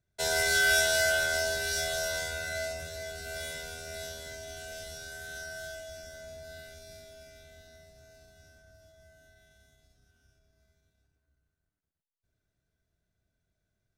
Recording of a single plucked string in E of the tamboura (indian instrument)